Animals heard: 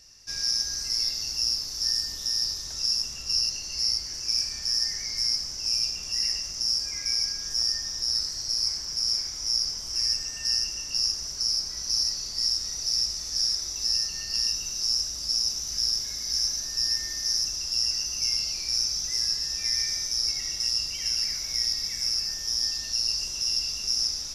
Buff-breasted Wren, Buff-throated Woodcreeper, Collared Trogon, Gray Antbird, Hauxwell's Thrush, Wing-barred Piprites